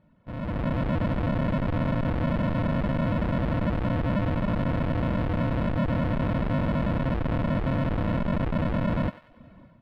This kind of noise randomly generates the values -1 or +1 at a given rate per second. This number is the frequency. In this example the frequency is 400 Hz. The algorithm for this noise was created two years ago by myself in C++, as an imitation of noise generators in SuperCollider 2.